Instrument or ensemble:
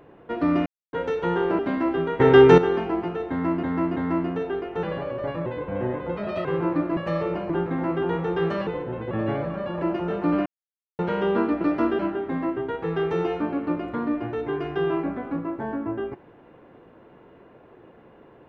solo piano